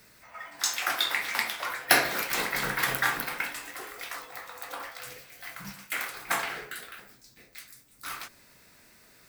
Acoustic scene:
restroom